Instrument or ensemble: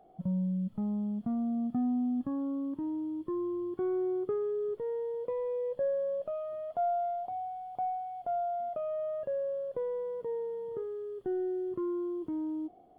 electric guitar